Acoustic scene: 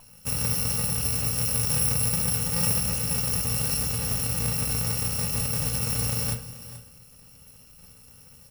subway